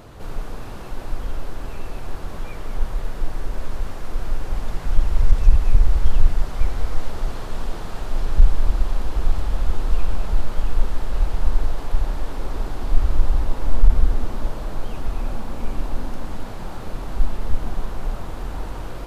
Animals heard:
American Robin